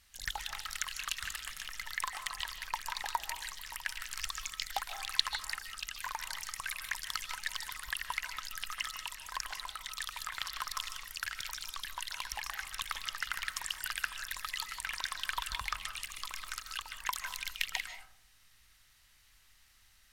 saddle mountain stream
A small stream flowing down some rocks making a pleasant sound.Recorded with Zoom H4 on-board mics.
field-recording, flow, geotagged, liquid, nature, stream, trickle, water